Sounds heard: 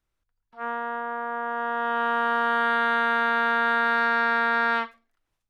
wind instrument and woodwind instrument, musical instrument, music